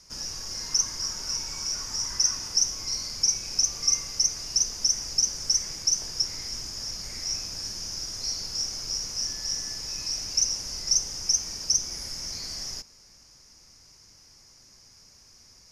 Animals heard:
Gray Antbird, Hauxwell's Thrush, Screaming Piha, Spot-winged Antshrike, Thrush-like Wren